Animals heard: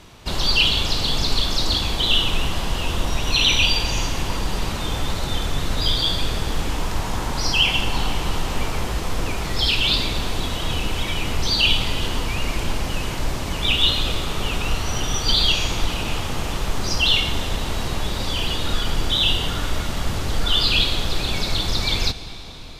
Black-throated Green Warbler, Ovenbird, Red-eyed Vireo, Rose-breasted Grosbeak, Scarlet Tanager, Veery, White-throated Sparrow